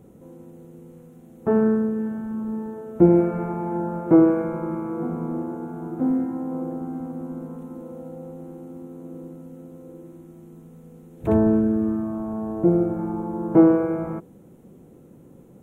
Distant Sad Piano
This piece has been used in the mobile app game "rop" - be sure to check it out!
A beautiful simple piano piece with reverb. Can be used in a variety of different movie scenes to add a very dramatic or sad feeling.
Recorded with a Tascam DR-40 and it's built-in stereo mic system.
dark, piano, huge, cry, dreamlike, echoing, distance, film, experience, sad, pro, gigantic, dream, away, reverb, enormous, movie, simple, cinema, distant, compact, psychedelic, far, echo